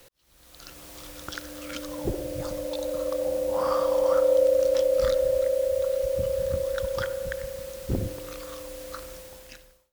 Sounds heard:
chewing and mastication